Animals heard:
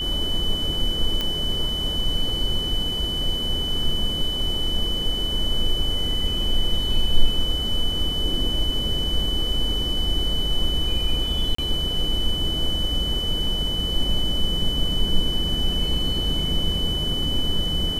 Black-throated Green Warbler, Hermit Thrush